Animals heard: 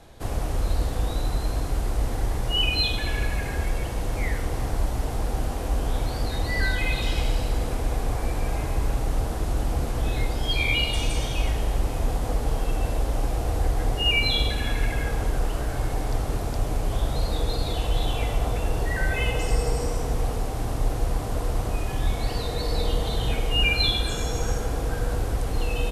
Eastern Wood-Pewee, Veery, Wood Thrush